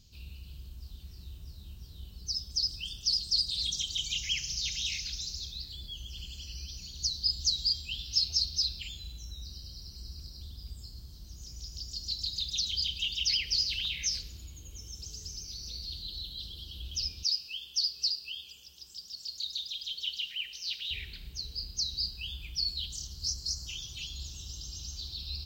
Linnunlaulu, lintuja metsässä / Birdsong, birds singing lively in the woods in the spring, e.g. redwing, chaffinch, wood warbler, pied flycatcher
Linnut laulavat vilkkaasti metsässä, kevät, mm. punakylkirastas, peippo, sirittäjä, kirjosieppo.
Paikka/Place: Suomi / Finland / Lohja, Karkali
Aika/Date: 09.05.1996
Birds, Birdsong, Field-Recording, Finland, Finnish-Broadcasting-Company, Linnunlaulu, Linnut, Luonto, Nature, Soundfx, Spring, Tehosteet, Yle, Yleisradio